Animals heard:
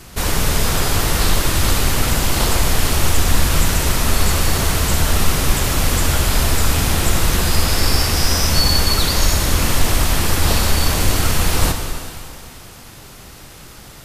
Black-throated Green Warbler